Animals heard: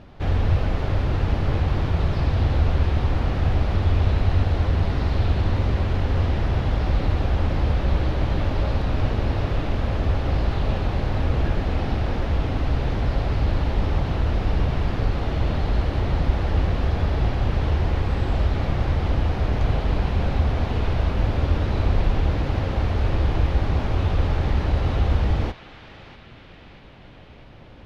American Goldfinch, Eastern Wood-Pewee